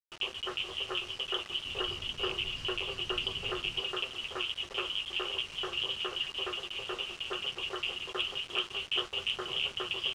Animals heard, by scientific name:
Boana faber, Dendropsophus minutus, Elachistocleis bicolor, Sphaenorhynchus surdus